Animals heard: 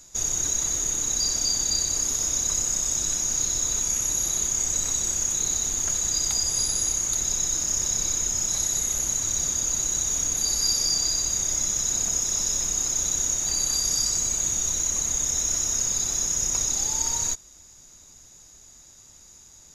Common Potoo